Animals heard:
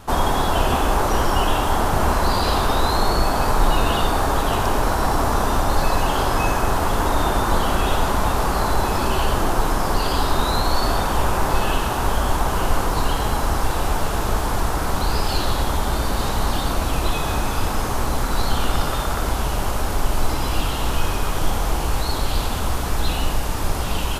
Black-capped Chickadee, Black-throated Green Warbler, Blue Jay, Downy Woodpecker, Eastern Phoebe, Eastern Wood pewee, Red-eyed Vireo, Scarlet Tanager